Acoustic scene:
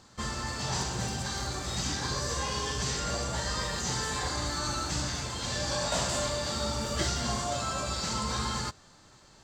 restaurant